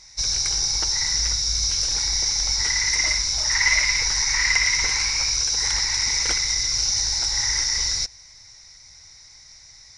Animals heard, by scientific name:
Boana albopunctata, Boana lundii